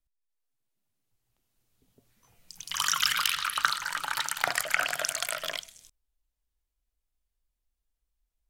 A long coffee pour into an espresso cup from a french press. Recorded in high quality sound via a Rode NTG2 for a short film.
coffee, pour, pouring, espresso, cup